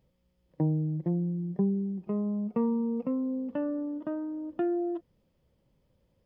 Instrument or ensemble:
electric guitar